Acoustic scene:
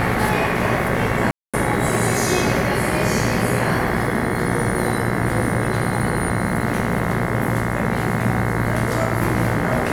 subway station